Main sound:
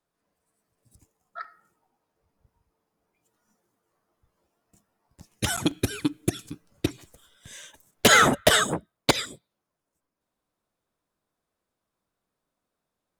cough